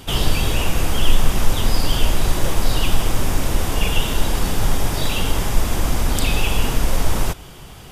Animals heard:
Red-eyed Vireo, Scarlet Tanager